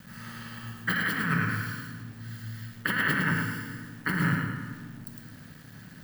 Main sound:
throat clearing